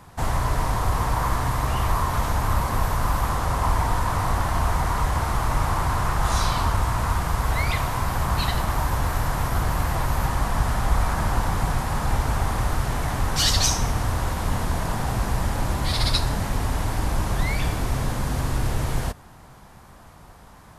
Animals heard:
Gray Catbird, Great Crested Flycatcher, unidentified bird